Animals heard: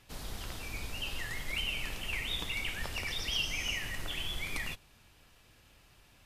Black-throated Blue Warbler, Rose-breasted Grosbeak